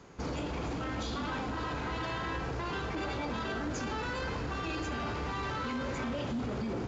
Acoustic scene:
subway station